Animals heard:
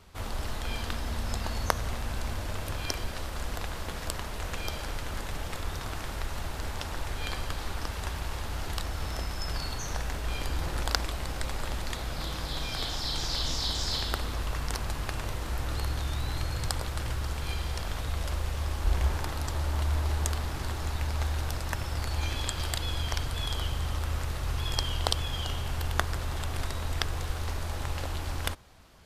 Black-throated Green Warbler, Blue Jay, Eastern Wood pewee, Ovenbird